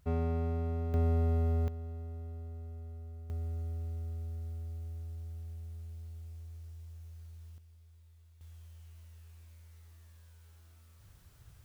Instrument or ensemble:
fm piano